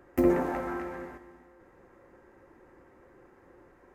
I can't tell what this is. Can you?
this is a new series these are made from sampling my acoustic guitar and processing everything in renoise multiple resampling and layerings
futuristic, click, sound-design, sfx, design, gui, positive, success, menu, up, elements, effect, interface, ui, sci-fi, button, future, sound, game